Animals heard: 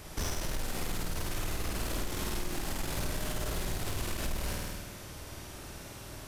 Black-throated Green Warbler